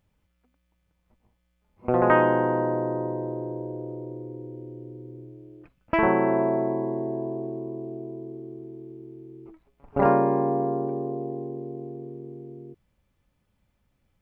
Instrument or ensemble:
electric guitar